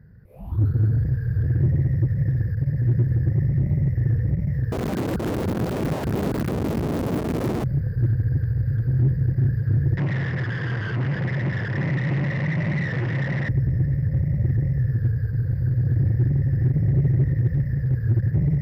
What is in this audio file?
heavy)windthroughcarwindow
Wind sound made by large amount of stretching a wave
mainly processed by the Gverb module in Audacity.
gusty, weather, whistling